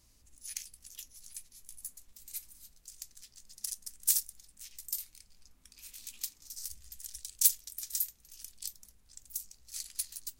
After playing a while with some coins they fall spreading on the floor.
money, euros, cash, coins